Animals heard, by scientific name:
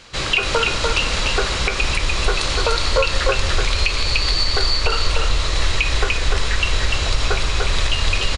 Boana faber, Elachistocleis bicolor, Sphaenorhynchus surdus